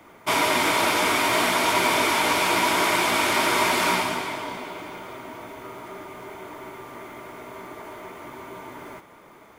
SERVER FANS AT START SLOWING DOWN
Serverroom server fans slowing down fan computer noise
Serverroom, slowing, fan, noise, computer, down, fans, server